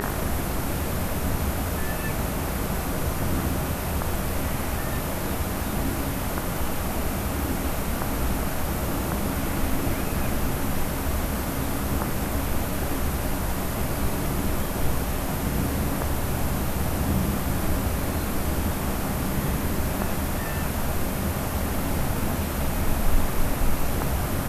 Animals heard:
Clark's Nutcracker, unidentified bird